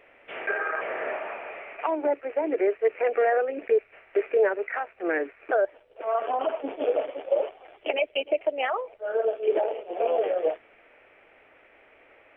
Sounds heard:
telephone, alarm